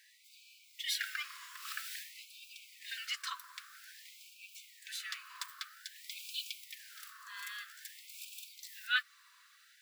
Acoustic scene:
car